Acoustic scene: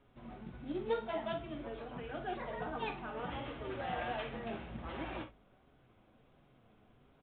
crowded indoor